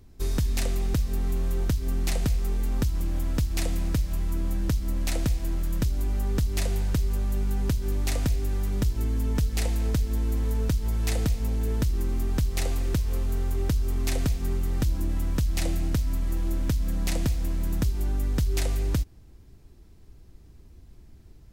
Beat Background Music Loop
Genre: Game, Beat
This one is my classic composition, combination of game adventure and beat genre.
background, loop, game